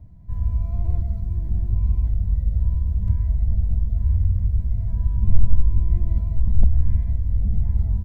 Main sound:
mosquito